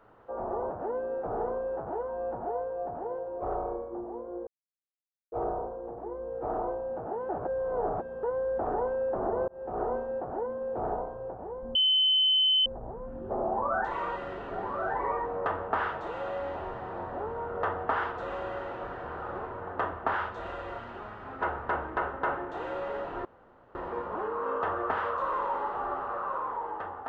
Party Tonight
A Club Scene going wrong.
action, mysterious, mystery, pulsating, strings, Suspenseful, swelling, Thriller